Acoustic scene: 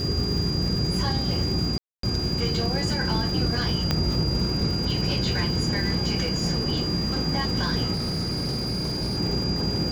subway